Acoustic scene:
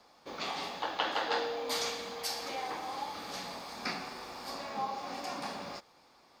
cafe